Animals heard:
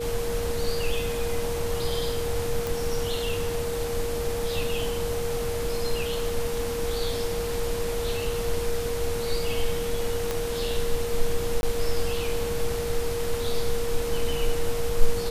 Hermit Thrush, Red-eyed Vireo